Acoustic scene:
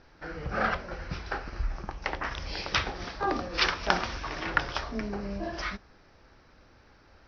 crowded indoor